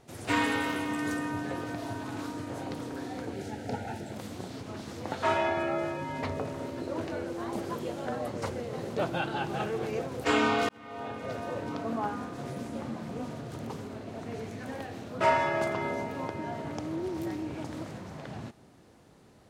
20110220 street.churchbell.02
people walking and talking, and slow pealing from church bells in background. Recorded in the surroundings of the Cordoba (S Spain) cathedral with PCM M10 recorder internal mics
bell, field-recording, pealing, street-noise, talk